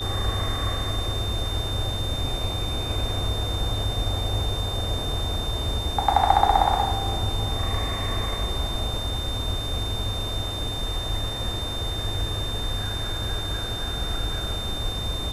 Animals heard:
American Crow, unidentified bird